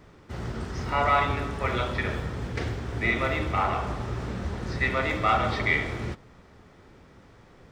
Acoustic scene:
residential area